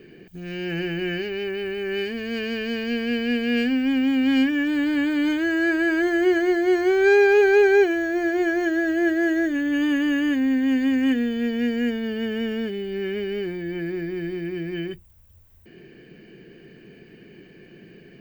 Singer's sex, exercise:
male, scales